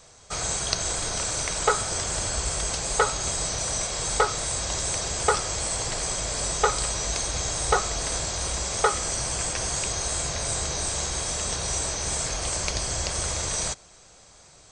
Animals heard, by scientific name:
Boana faber